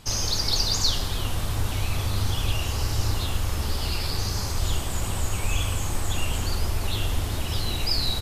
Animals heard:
Black-and-white Warbler, Black-throated Blue Warbler, Chestnut-sided Warbler, Red-eyed Vireo, Scarlet Tanager